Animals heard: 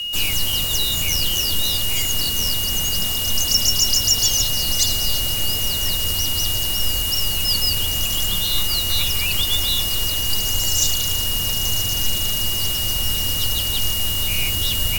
Eurasian Skylark, Hawaii Amakihi, Red-billed Leiothrix, Warbling White-eye